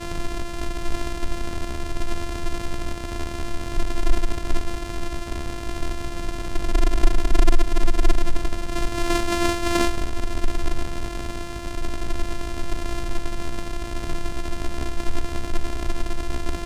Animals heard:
Blackburnian Warbler, Blue Jay, Ovenbird, Red-eyed Vireo